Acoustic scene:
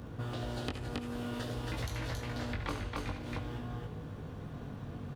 kitchen